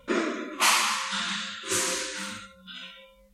Clant-beat
Bonks, bashes and scrapes recorded in a hospital.
hit, hospital, percussion